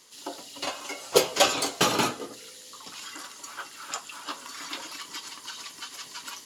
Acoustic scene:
kitchen